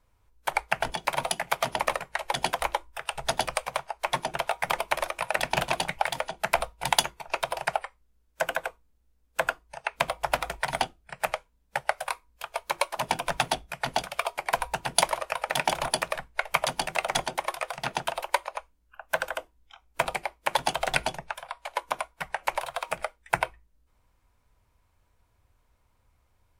Typing sounds: PC-1600 XT keyboard
Typing test of a PC-1600 keyboard. Switches are (probably) Mitsumi KCM. I have done my best to eliminate the sound of the stabilizer wires but the space bar is difficult and I haven't been able to silence it.
keyboard, keystroke, mechanical, type, typing, vintage